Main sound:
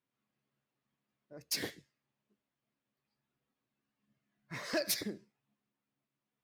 sneeze